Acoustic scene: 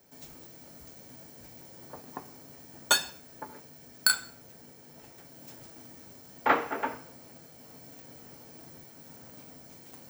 kitchen